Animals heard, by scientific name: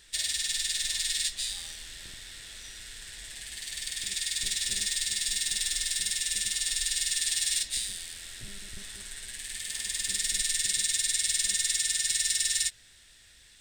Psaltoda harrisii